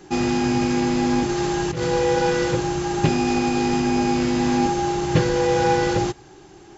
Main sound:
slide rail